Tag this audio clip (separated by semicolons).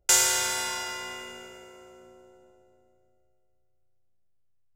tb-303; drums; softsynth; realism; percussion; cymbal; pro; abl